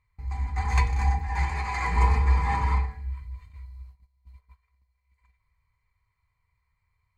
A contact mic attached to a bird feeder made that is made out of three plates